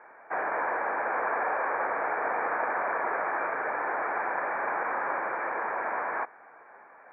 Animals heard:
Broad-winged Hawk, Ovenbird, Scarlet Tanager